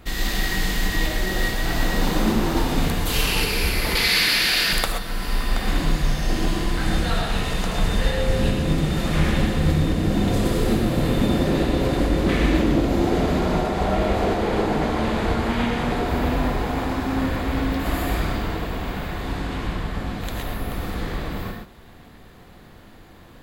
Monument - Mind the gap